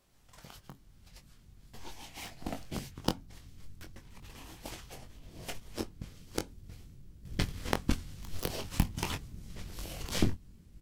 Getting high heels on/off. Recorded with a ZOOM H2 in a basement of a house, normalized with Audacity.